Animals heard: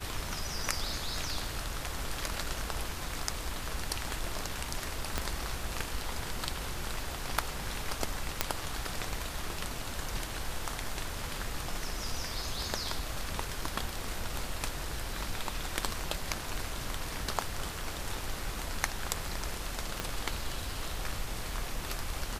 Chestnut-sided Warbler